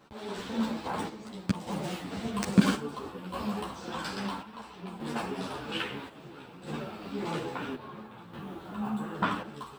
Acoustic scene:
crowded indoor